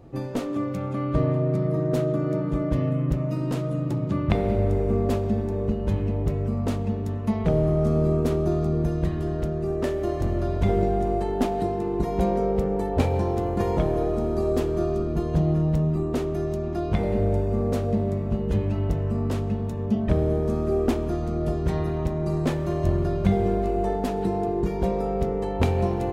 Melancholic Music
background, guitar, loop, Melancholic, music